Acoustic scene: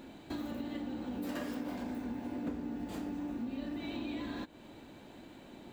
cafe